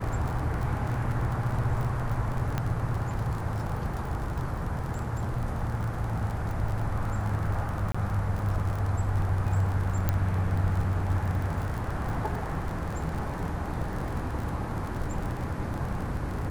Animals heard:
Black-capped Chickadee